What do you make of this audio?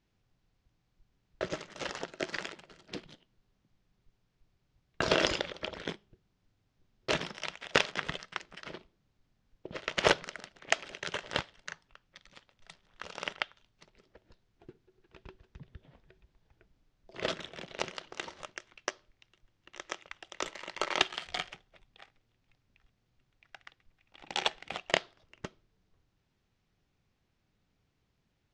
Glass shards 1(crack)
Cracking glass shards.
cracking, glass, shards